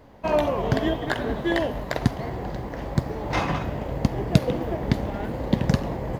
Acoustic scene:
park